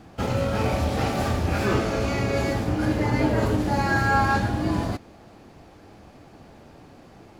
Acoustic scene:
crowded indoor